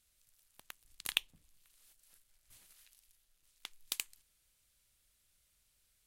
Popping bubble wrap, recored with a Zoom H4n
Bubble, Burst, H4n, SFX, Short, Wrap, Zoom